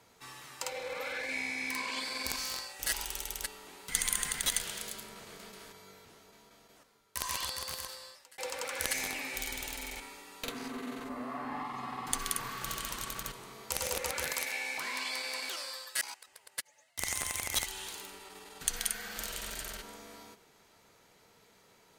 Mechanism Glitch Sequence
movement, sci-fi, noise, motor, sfx, industrial, engine, soundeffect, effect, ambience, metal, factory, mechanism, sound-design, robot, glitch, android, futuristic, mechanical, transformers, SciFi, industry, space, creature, machine, drone, future, fx, electric, mecha